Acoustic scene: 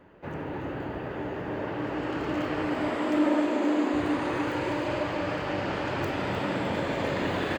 street